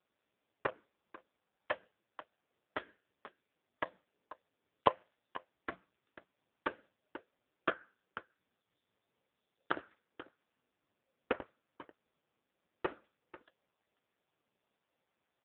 chopping wood with axe
The sound of chopping wood outside with a metal axe multiple times at different speeds and intensities
metallic, OWI, spring